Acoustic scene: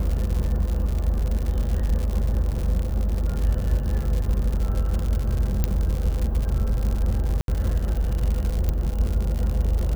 bus